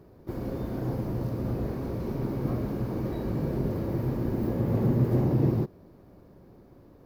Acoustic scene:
subway